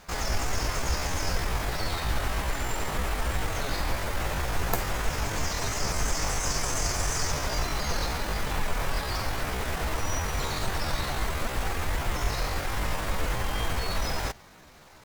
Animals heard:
Hermit Thrush, Ovenbird, Red-eyed Vireo